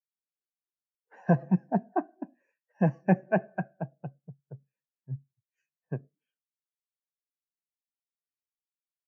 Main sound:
laughter